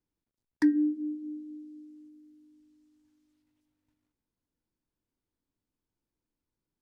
all 7 pingy thingies pinged in sequence on a coconut piano bought in horniman museum